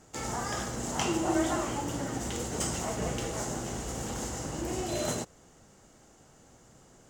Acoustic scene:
subway station